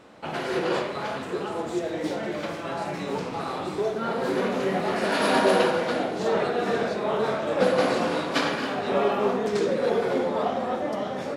Indian Coffeehouse (M/S stereo)